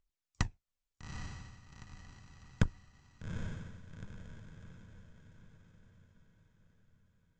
09 Volleyball outdoor hit-2
Panska, CZ